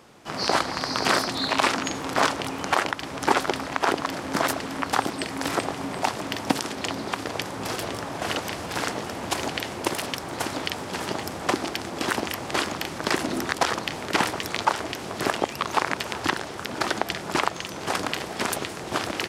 A recording of a walk on a gravel path in Golden Gate Park San Francisco with birds and passing traffic.